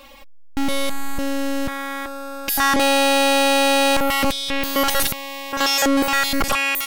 Raw data created in Audacity from an uninstaller!